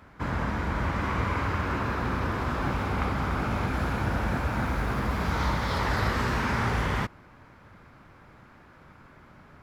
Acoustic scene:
street